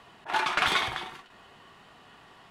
A number of small, tin drink cans (think Red Bull) being knocked over.